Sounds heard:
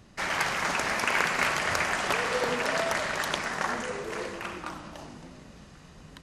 applause, crowd, human group actions